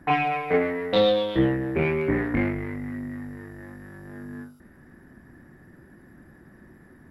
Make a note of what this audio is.
a freehanded introplay on the yamaha an1-x.
freehand, syntheline, yamaha, played, an1-x